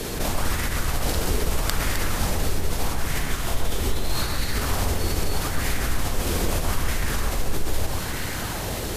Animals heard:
Black-throated Blue Warbler, Black-throated Green Warbler